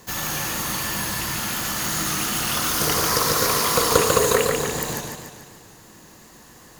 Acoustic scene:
restroom